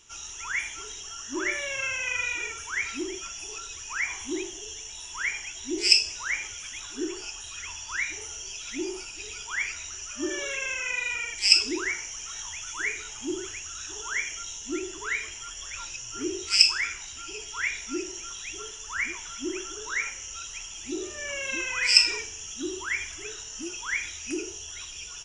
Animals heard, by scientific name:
Boana raniceps, Dendropsophus minutus, Leptodactylus fuscus, Leptodactylus labyrinthicus, Physalaemus albonotatus